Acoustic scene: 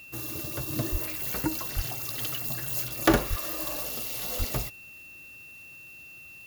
kitchen